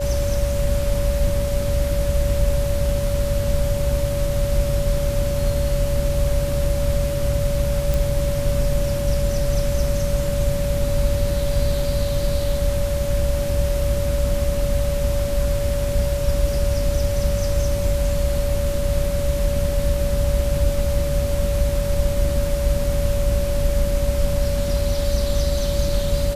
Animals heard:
Black-throated Green Warbler, Blackburnian Warbler, Ovenbird